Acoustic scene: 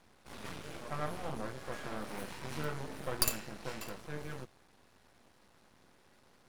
restaurant